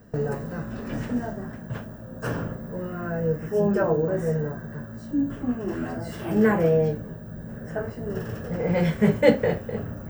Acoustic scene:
elevator